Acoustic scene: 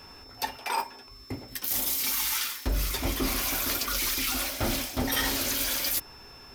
kitchen